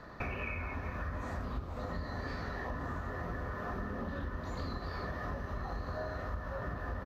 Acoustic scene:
park